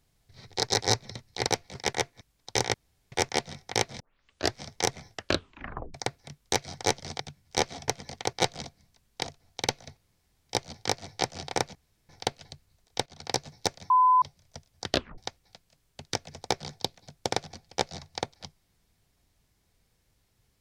I listened to a mouse last year. midnight and the mouse had decided to force a hinder of some kind, probably wood. I have tried to illustrate this annoying sound that went on despite I threw a couple of books to the wall.
animals, annoying, gnaw, mice, nightly, sounds